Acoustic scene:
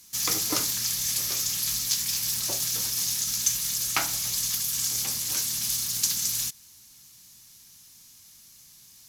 kitchen